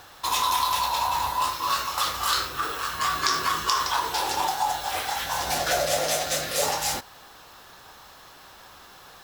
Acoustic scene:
restroom